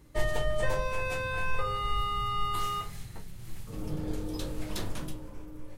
lift beeps
This melody rings in my lift when it arrives to the destination floor.
Recorded with Zoom H4n
melody, lift, elevator, beep